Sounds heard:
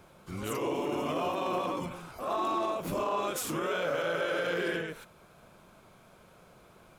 singing, musical instrument, human voice, music